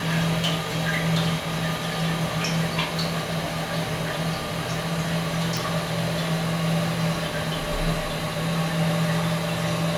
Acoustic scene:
restroom